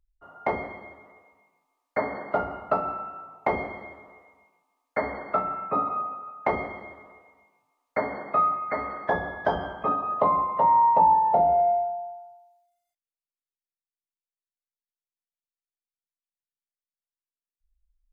Dark loops 022 melody 80 bpm
piano, dark, bass, loop, loops